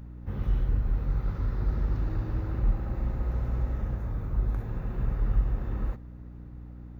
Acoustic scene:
car